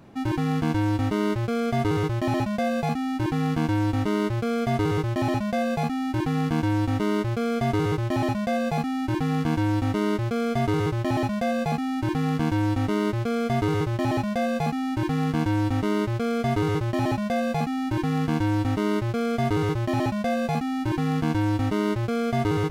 I discovered Beepbox yesterday and decided to try it out, getting the melody as I went. This was the final result. I look forward to do more.
According to my husband it could also be called: Music in a game where you die a lot.
Credits are much appreciated!
I would love to see!
Enjoy!
16-bit, Chiptune-loop, feelgood, rhythm, happy, improvised, loops